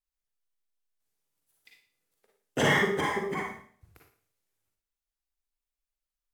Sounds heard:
cough, respiratory sounds